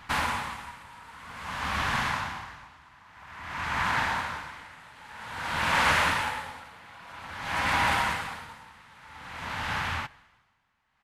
Cars passing in both directions. Recorded on Columbus Drive near Grant Park in Chicago. Equipment: Zoom H4N, 80Hz low cut and general limiter enabled.
ambient, automobiles, background